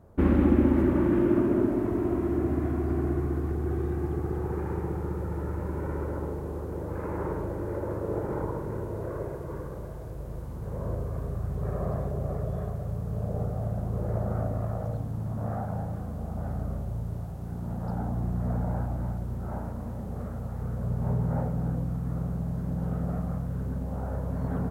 Lentokone, potkurikone, ylilentoja, yli / An aeroplane, passenger plane, propeller aircfaft, DC-3, Dakota, low overflights
Matkustajakone DC-3 (Dakota). Kone lähestyy, ylilentoja matalalla.
Paikka/Place: Suomi / Finland / Kouvola, Utti
Aika/Date: 04.04.1978